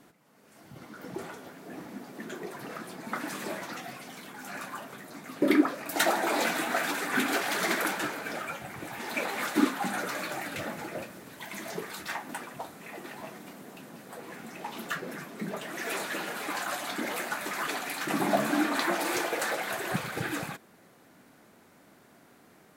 Sea waves in a cave
I climbed down a narrow rock cave to record the eerie sounds of waves and water pouring in and out of the cave. It seems like it's never exactly the same sound. Good for setting ambiance in a cave for your treasure hunting pirate movie or audiobook.
ambient, italy, Sardinia, rocks, beach, wave, hollow, sea, field-recording, water, cave, nature, foley, ambiance, Mediterranean